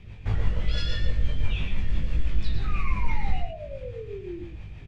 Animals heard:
Hawaii Amakihi, Red-billed Leiothrix